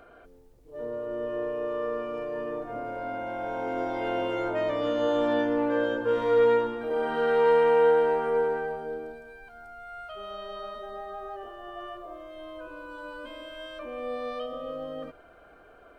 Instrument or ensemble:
wind octet